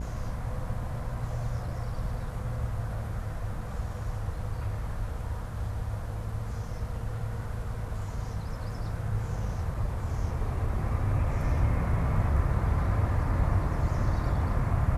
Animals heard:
Yellow Warbler